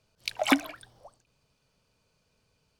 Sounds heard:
water, splash and splatter, liquid